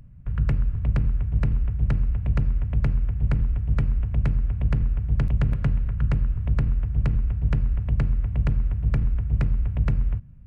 Experimental Kick Loops (6)
A collection of low end bass kick loops perfect for techno,experimental and rhythmic electronic music. Loop audio files.
dance, sound, groove, rhythm, end, loop, design, percussion-loop, groovy, 4, rhythmic, percs, drum-loop, drum, kick, beat, Low, bass, Techno, 120BPM, BARS, 2BARS